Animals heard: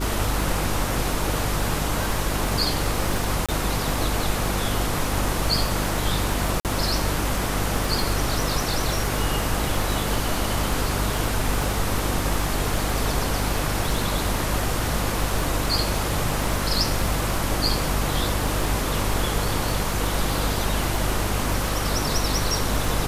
Dusky Flycatcher, Fox Sparrow, MacGillivray's Warbler, White-crowned Sparrow